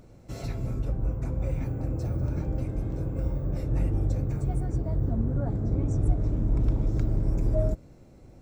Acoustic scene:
car